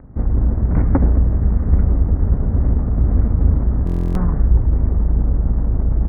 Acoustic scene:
car